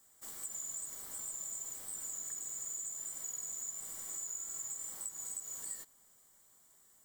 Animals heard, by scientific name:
Helicocercus triguttatus